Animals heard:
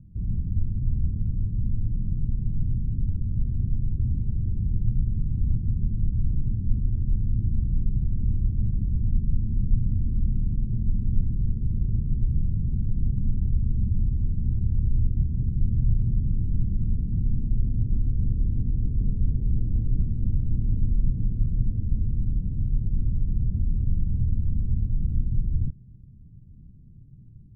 Hermit Thrush, Red-breasted Nuthatch